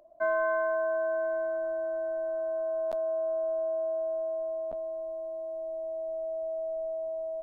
chimes c4 ff 1
Instrument: Orchestral Chimes/Tubular Bells, Chromatic- C3-F4
Note: C, Octave 2
Volume: Fortissimo (FF)
RR Var: 1
Mic Setup: 6 SM-57's: 4 in Decca Tree (side-stereo pair-side), 2 close